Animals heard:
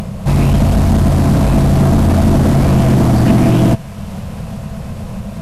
Northern Cardinal